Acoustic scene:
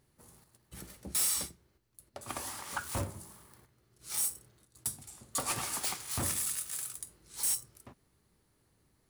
kitchen